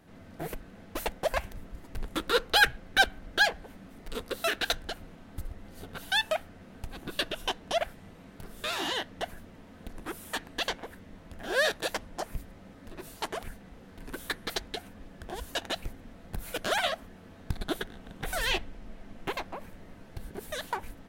Rubber Squeak!
Sliding my hand across a rubber surface to create squeaking. Recorded using an AKG Perception 120 in my home studio.
rubber, slipping, squeaking, slide, slip, squeak